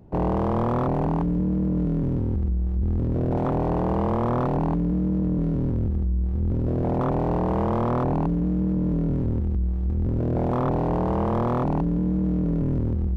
quantum radio snap033
Experimental QM synthesis resulting sound.
drone, soundeffect, sci-fi, experimental, noise